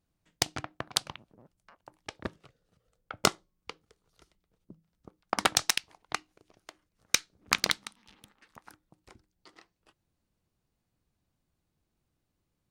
Crushing Pop Bottle
Crushing a plastic soda bottle.
plastic, crush, soda, trash, junk, garbage, pop, bottle